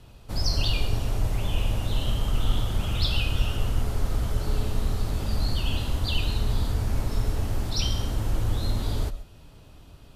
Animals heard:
Eastern Phoebe, Red-eyed Vireo, Scarlet Tanager